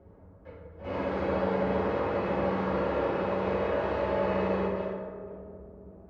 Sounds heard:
engine, drill, power tool, tools